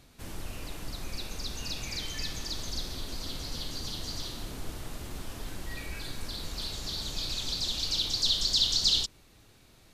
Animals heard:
American Robin, Ovenbird, Wood Thrush